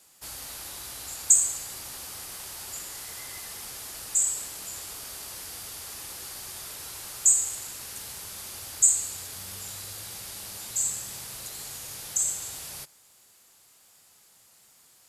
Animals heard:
unidentified bird